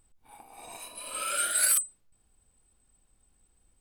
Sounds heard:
cutlery and silverware, domestic sounds and home sounds